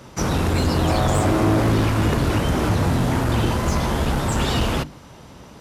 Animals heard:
Rufous-capped Warbler